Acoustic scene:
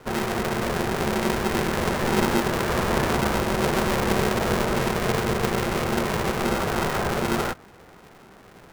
street